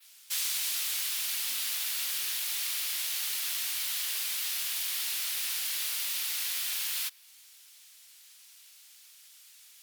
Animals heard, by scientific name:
Arcyptera fusca